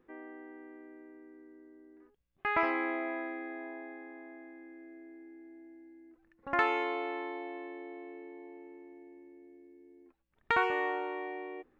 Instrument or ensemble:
electric guitar